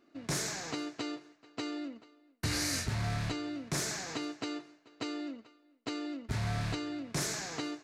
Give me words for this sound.
Reggae Loop
Plucky, Guitar, Reggae, Dubstep, Loop